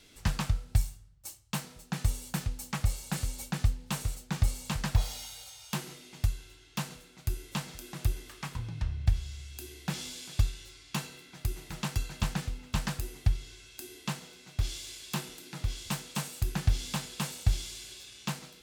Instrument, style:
drum kit, funk